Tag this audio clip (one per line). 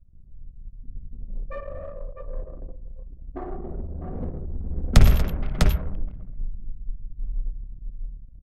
industrial
open